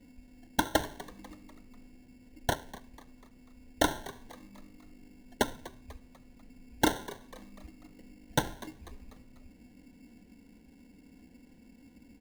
A recording of an electric stove knobs turning.